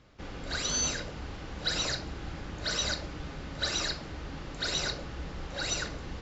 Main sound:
slide rail